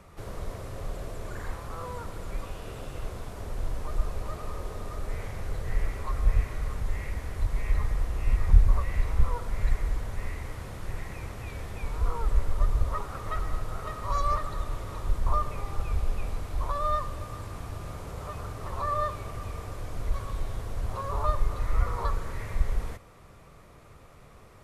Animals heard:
Canada Goose, Mallard, Red-bellied Woodpecker, Red-winged Blackbird, Tufted Titmouse, unidentified bird